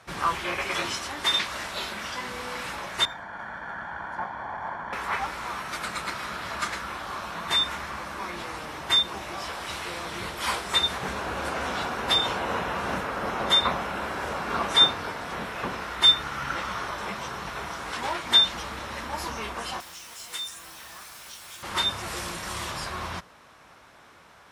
24.01.2011: about 19.00. inside the fast tramway number 12 between two tram stops. buzzing of engine, beeping of broken validating machine, clicks and scraps made by people. Poznan on Roosvelta street.
beeping, scraping, scrape, tramway, clicks, validating-machine, field-recording, people, inside